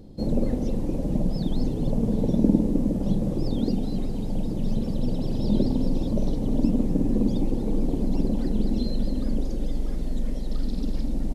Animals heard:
Hawaii Amakihi, Warbling White-eye